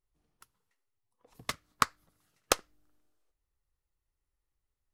Opening a small metal box 1
Opening a small plastic box.
{"fr":"Ouvrir une petite boîte en plastique 1","desc":"Ouverture d'une petite boîte en plastique.","tags":"ouvrir ouverture plastique boite manipuler fermer"}
box, close, manipulation, open, opening, small